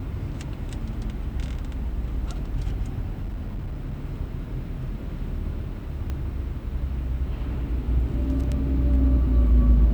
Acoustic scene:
car